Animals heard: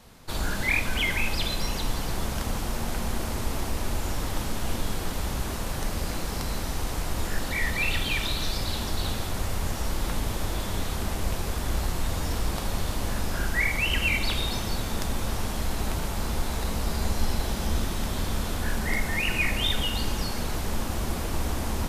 Black-capped Chickadee, Black-throated Blue Warbler, Ovenbird, Swainson's Thrush, Winter Wren